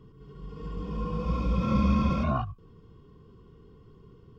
necro-spawn - B
necromancer spawn sound
necromancer, sound, spawn